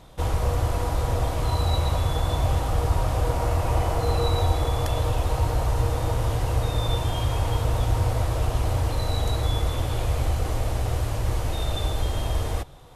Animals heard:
Black-capped Chickadee